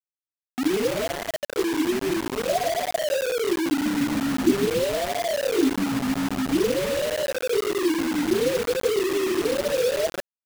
Created with an image synth program, these are modified images of brainwaves set to different pitch and tempo parameters. File name indicates brain wave type. Not for inducing synchronization techniques, just audio interpretations of the different states of consciousness.
synth, sythesized, image, brain